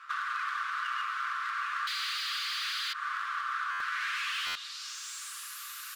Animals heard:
American Robin, Cedar Waxwing